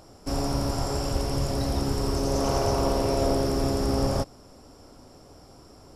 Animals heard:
Black-capped Chickadee, Cedar Waxwing